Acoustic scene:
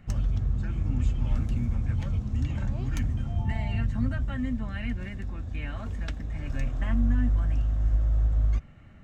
car